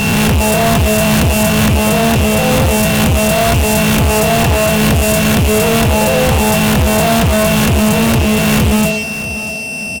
Trance Bass Beat
Trance beat Loop
bass, beat, corner, desighn, loop, muffled, music, sound